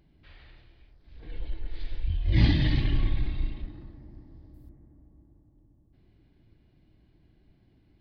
Kong Roar complete
A monster roar I was inspired to do after watching the new Kong movie.